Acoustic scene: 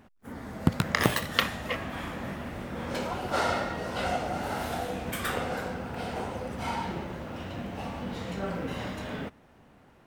restaurant